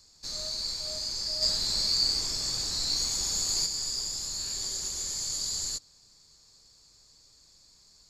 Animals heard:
Tawny-bellied Screech-Owl